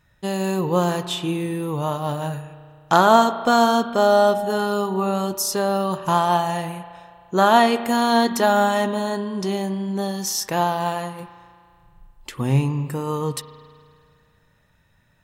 singing twinkle twinkle, Mr. moon
A female voice singing twinkle twinkle little star and Mr. Moon
voice, twinkle-twinkle-little-star, female, nursery-rhyme, singing, Mr-Moon